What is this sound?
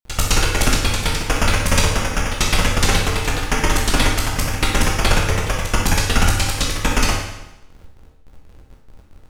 Atari FX 07
Soundeffects recorded from the Atari ST
Chiptune, Atari, Electronic, Soundeffects, YM2149